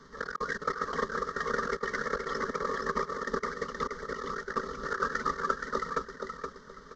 Letting water pour through a water filter.
Recorded with Zoom H2. Edited with Audacity.